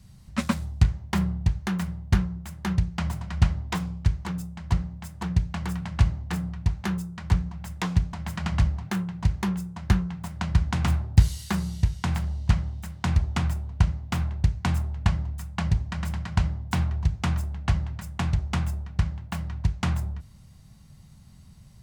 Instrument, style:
drum kit, jazz